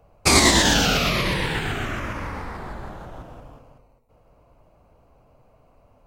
This sound is created from noise recorded by IC recorder and apply Paulstretch in Audacity:
Stretch factors: 1,1
Time resolution (seconds): 0,05